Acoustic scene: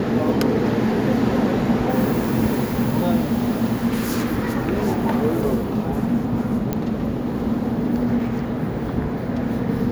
subway station